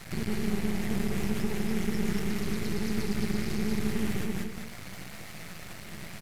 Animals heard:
Nashville Warbler, Pine Warbler